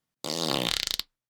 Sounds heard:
fart